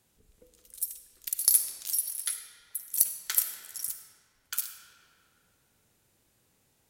Dog leash
cz, czech, dog, panska